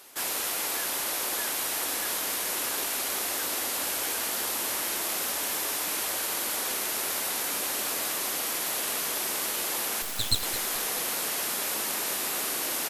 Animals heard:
Eurasian Skylark